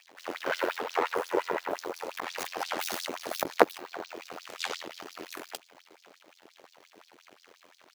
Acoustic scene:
crowded indoor